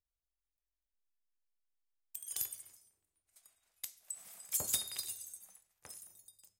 Handling Glass Shards 1
Handling tiny glass shards. Moving them. Some sound even harmonic. Beautiful.
Recorded with:
Zoom H4n on 90° XY Stereo setup
Octava MK-012 ORTF Stereo setup
The recordings are in this order.